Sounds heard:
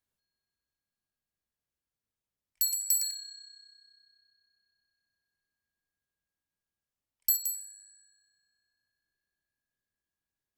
bicycle, vehicle